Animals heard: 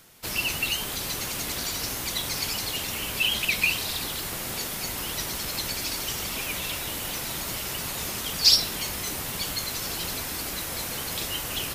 African Paradise-Flycatcher